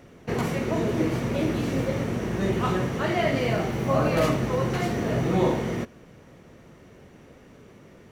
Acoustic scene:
cafe